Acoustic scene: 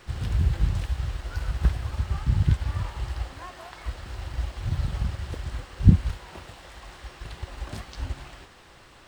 park